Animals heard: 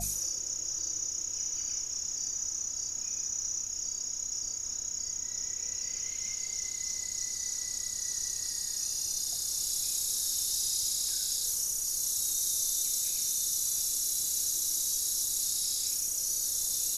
Black-faced Antthrush, Buff-breasted Wren, Buff-throated Woodcreeper, Gray-fronted Dove, Striped Woodcreeper, unidentified bird